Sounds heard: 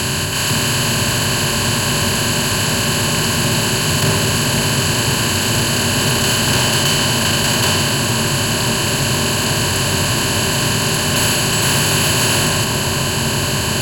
cutlery dishes, running water, wardrobe drawer open close